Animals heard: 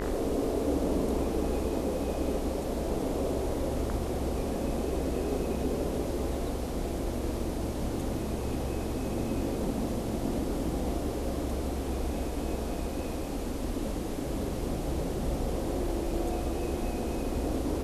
Tufted Titmouse